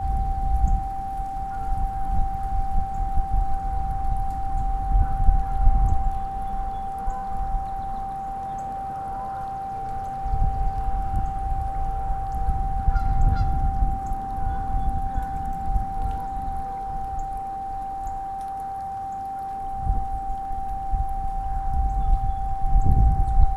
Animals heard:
Canada Goose, Northern Cardinal